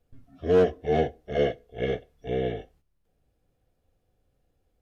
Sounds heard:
laughter, human voice